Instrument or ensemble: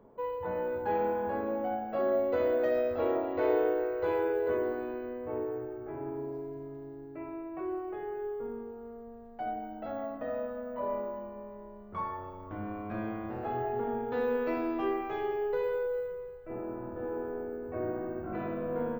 solo piano